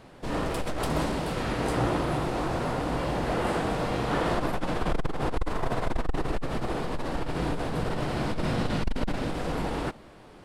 AMB OfficeMallEmbarc Tscm0033
Ambience recorded in a semi-open office type mall; escalator sound in background; people walking by, rolling carts by. Recorded on TascamD40 with internal mic